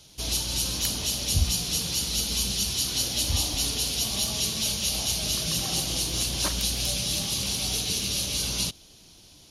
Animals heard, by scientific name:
Cryptotympana takasagona